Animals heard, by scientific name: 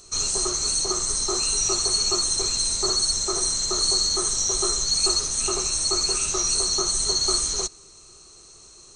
Boana albomarginata, Boana faber, Scinax alter